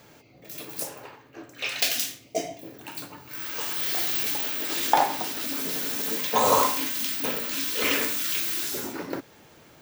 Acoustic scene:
restroom